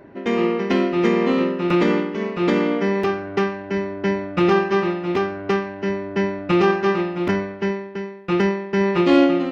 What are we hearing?
Jazz or blues piano samples.